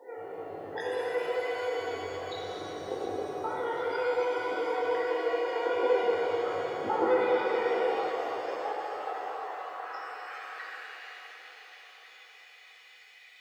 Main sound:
mosquito